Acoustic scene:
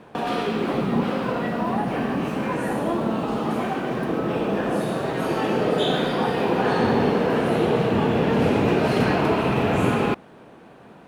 subway station